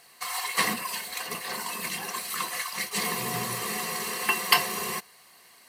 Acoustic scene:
kitchen